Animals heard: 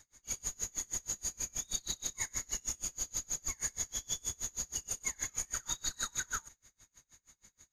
Barred Forest-Falcon, Piratic Flycatcher, Thrush-like Wren